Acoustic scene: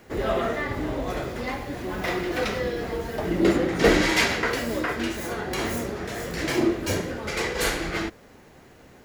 crowded indoor